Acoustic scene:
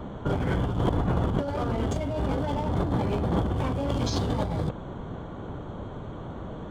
subway